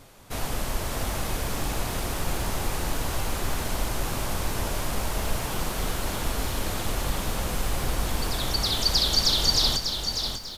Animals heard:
Ovenbird